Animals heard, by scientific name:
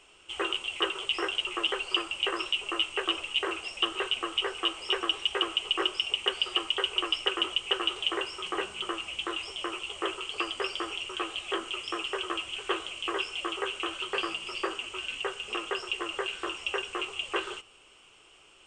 Boana faber, Dendropsophus minutus, Physalaemus cuvieri, Scinax perereca, Sphaenorhynchus surdus